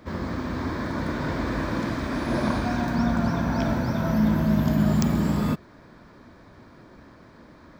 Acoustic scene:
residential area